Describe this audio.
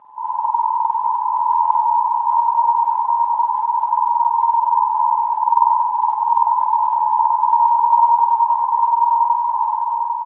Background spaceship sound created entirely in Adobe Audition